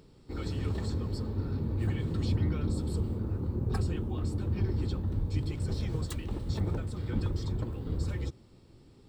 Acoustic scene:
car